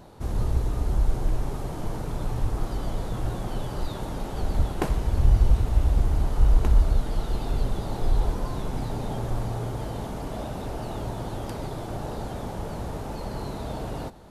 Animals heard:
Red-winged Blackbird